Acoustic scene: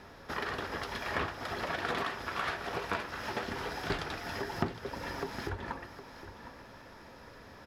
kitchen